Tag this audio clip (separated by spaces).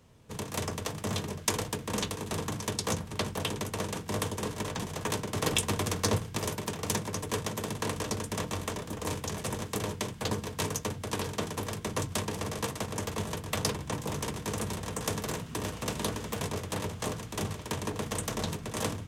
car Rain sheet-metal traffic